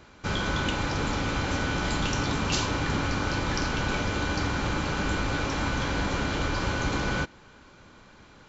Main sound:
pump